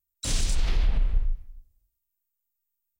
Unrelenting Shotgun
A nice shotgun sound that packs a punch
Recorded with Sony HDR-PJ260V then edited using Audacity and Flstudio